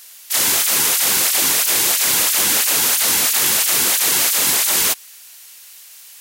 ind white noise flange
Independent channel stereo white noise created with Cool Edit 96. Flanger effect applied.
flanger, stereo, white, noise